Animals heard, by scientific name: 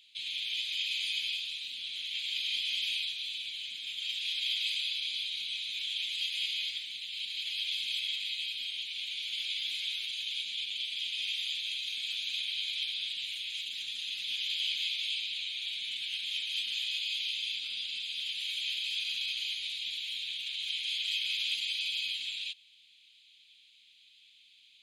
Aleeta curvicosta